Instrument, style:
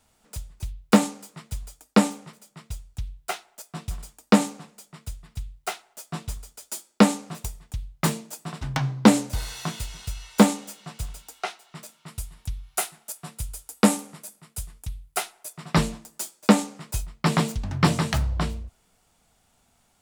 drum kit, latin